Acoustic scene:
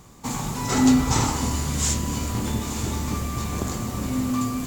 elevator